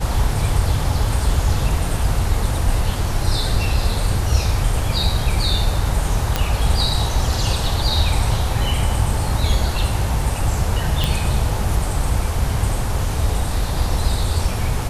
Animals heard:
Common Yellowthroat, Gray Catbird